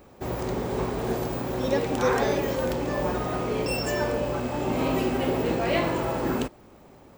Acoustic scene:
cafe